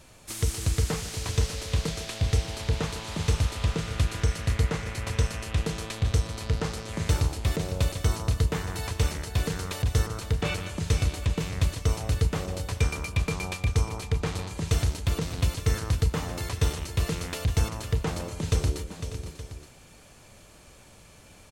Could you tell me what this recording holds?
Cool Loop
Looped music with samples of the 80's LinnDrum, analog bassliner emulation and some organs. I used reverb, high pass, automation and more effects too. Made in LMMS 1.2.0. _ BPM: 126 _ Chords: D major and D minor. You can use my loop freely but please send me the link in comment of your creation what contains my sound =-)
126-bpm, analog, automation-effect, cool, d-major, d-minor, drum-machine, effects, linn-drum, lmms, loop, music, organ, retro, synthesizer